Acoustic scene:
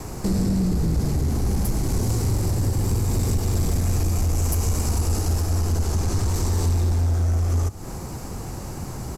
street